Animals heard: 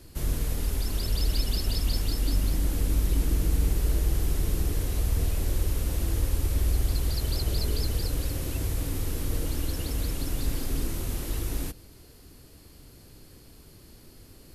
Hawaii Amakihi